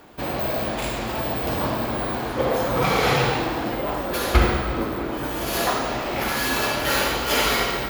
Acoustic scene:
cafe